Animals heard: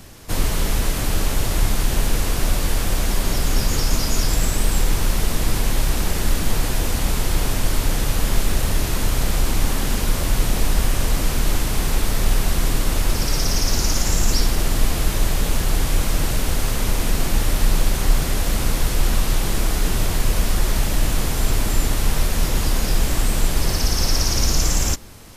Blackburnian Warbler, Golden-crowned Kinglet, Northern Parula